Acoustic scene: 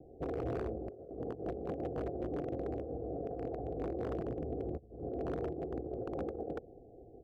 restroom